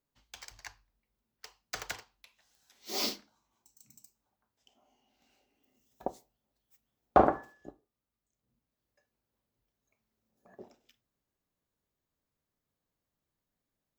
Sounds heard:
cutlery dishes, keyboard typing